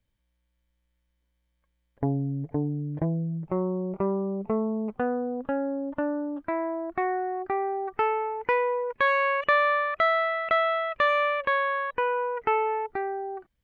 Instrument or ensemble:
electric guitar